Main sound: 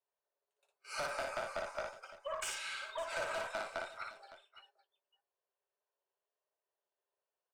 laughter